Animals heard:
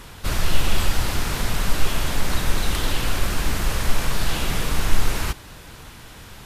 Red-eyed Vireo